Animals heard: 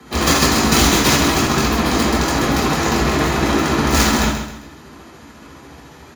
unidentified bird